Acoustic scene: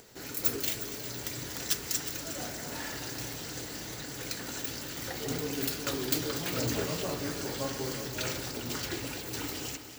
kitchen